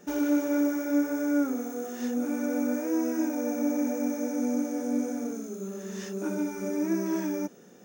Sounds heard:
human voice